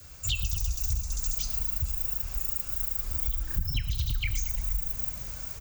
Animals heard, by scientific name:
Bicolorana bicolor